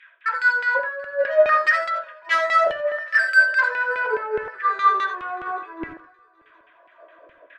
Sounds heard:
wind instrument and woodwind instrument, musical instrument, music